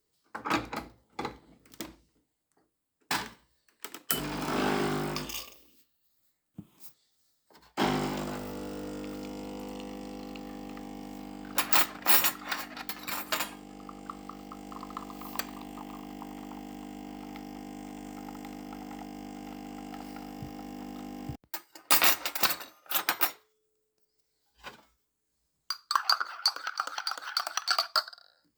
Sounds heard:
coffee machine, cutlery dishes